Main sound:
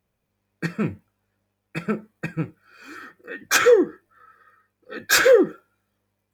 sneeze